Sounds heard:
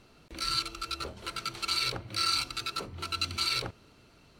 printer, mechanisms